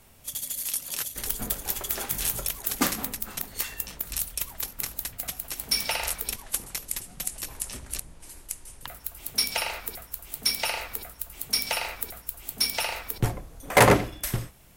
soundscape LGFR Timothé Marcel
French students from
Léon Grimault school, Rennes used MySounds from Germans students at the Berlin Metropolitan school to create this composition intituled "Crazy Computer".